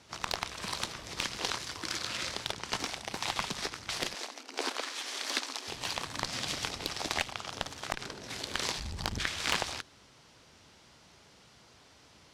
abandoned-ballroom-110414-007-walking-through-leaves
In/around an abandoned ballroom not far from Berlin.
Walking through high untouched piles of dry leaves.
crunch, leaves, rhythmic